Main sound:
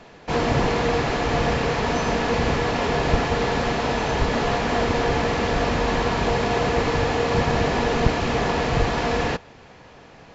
fan